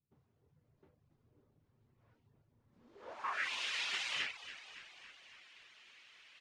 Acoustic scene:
restroom